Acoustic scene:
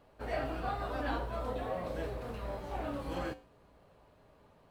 cafe